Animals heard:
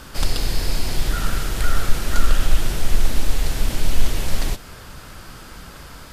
American Crow, Pine Warbler